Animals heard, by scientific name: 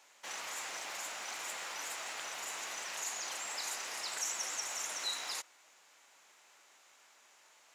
Pholidoptera aptera